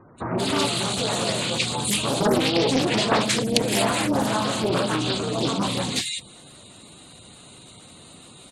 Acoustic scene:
crowded indoor